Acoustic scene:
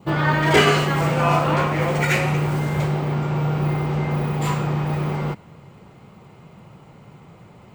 cafe